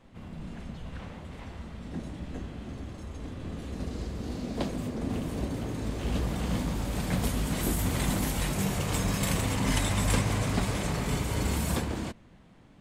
tram at veering 2
Streetcar at veering.
Recorded 2012-10-13.
city, noise, rumble, Russia, streetcar, tram, turn, veering